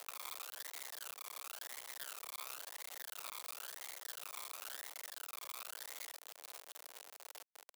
Deep Space Ambiance
Alien, Ambiance, Deep, Electronic, Futuristic, Futuristic-Machines, Landing, Machines, Mechanical, Noise, Sci-fi, Space, Spacecraft, Spaceship, Take-off, UFO